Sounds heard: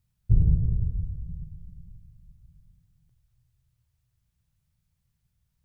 boom, explosion